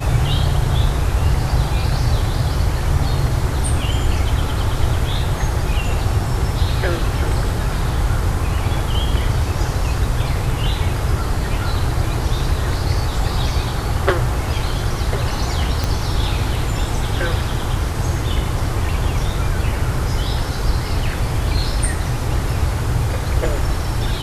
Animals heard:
American Crow, Common Yellowthroat, Eastern Towhee, Gray Catbird, Song Sparrow, unidentified bird